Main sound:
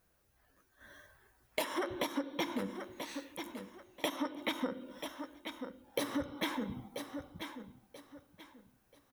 cough